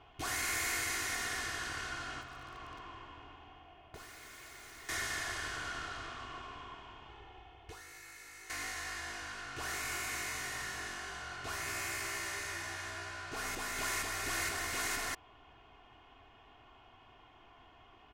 a horrible shrieking synth noise recorded in samplitude, i was just experimenting with noise from one speaker to the other. you could loop this, it's 8 bars long and recorded at 120bpm